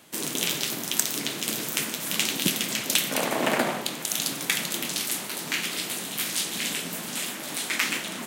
20061025.rain.umbrellas
rain fall on my umbrella and to the floor / lluvia que cae en mi paraguas y al suelo